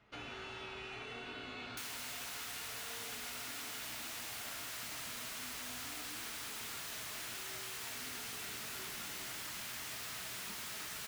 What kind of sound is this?
3 goals (Brazil-Croatia)
football noise freaks in brazil.
device: Canon G1x with tripod at home